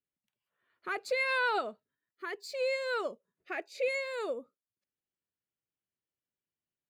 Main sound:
sneeze